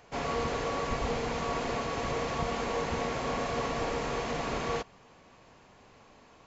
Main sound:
fan